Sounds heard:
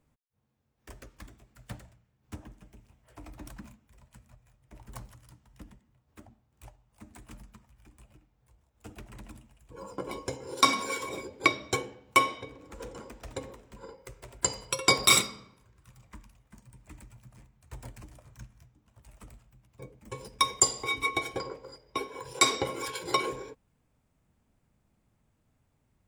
cutlery dishes, keyboard typing